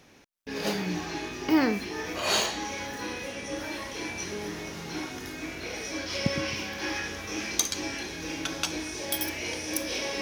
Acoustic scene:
restaurant